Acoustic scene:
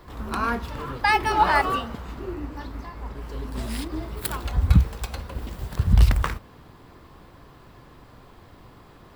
park